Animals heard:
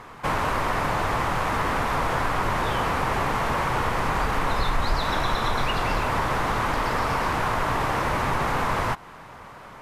Fox Sparrow